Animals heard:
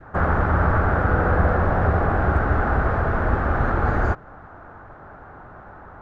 American Robin